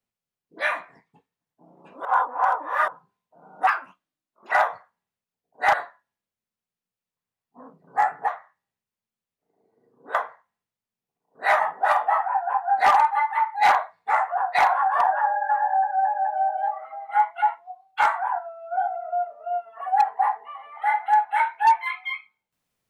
Our dogs were left at home alone and there was some noise outside. (cut out from a whole day recording)